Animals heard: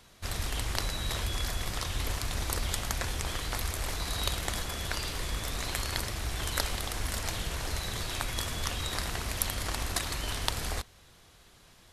Black-capped Chickadee, Eastern Wood-Pewee, Red-eyed Vireo